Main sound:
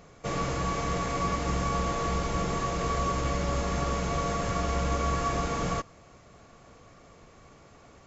fan